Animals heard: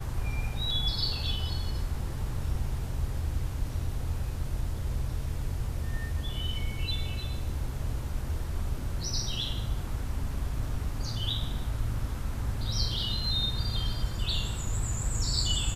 Black-and-white Warbler, Hermit Thrush, Red-eyed Vireo